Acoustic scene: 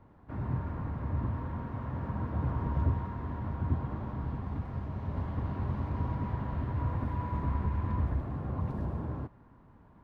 car